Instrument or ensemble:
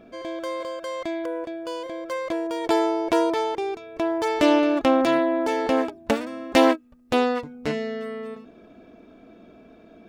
acoustic guitar